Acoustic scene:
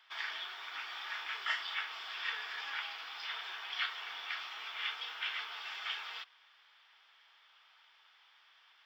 park